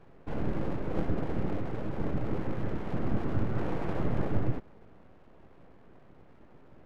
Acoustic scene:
subway